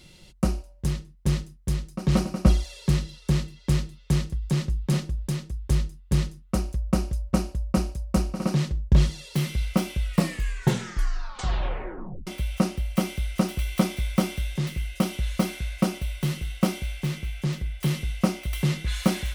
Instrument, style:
drum kit, soul